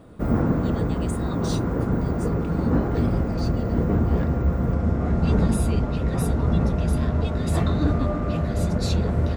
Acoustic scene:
subway